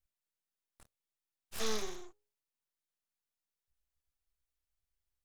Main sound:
sigh